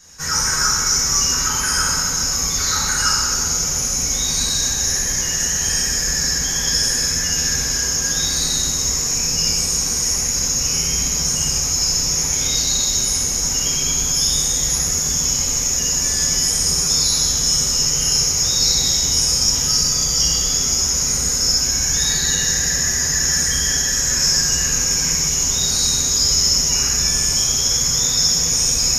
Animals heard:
Buff-throated Woodcreeper, Cinereous Tinamou, Hauxwell's Thrush, Long-winged Antwren, Piratic Flycatcher, Thrush-like Wren, Undulated Tinamou, unidentified bird